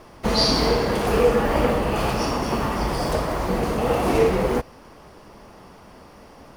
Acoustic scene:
subway station